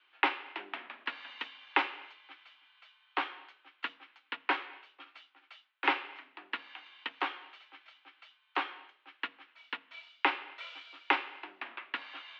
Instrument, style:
drum kit, rock